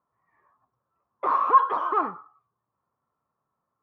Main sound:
cough